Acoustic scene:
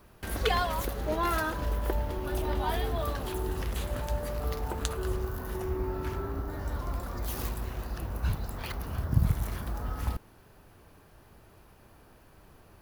residential area